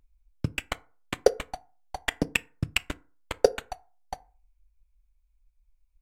Light electronic percussion loop.